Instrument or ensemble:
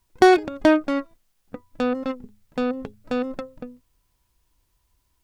acoustic guitar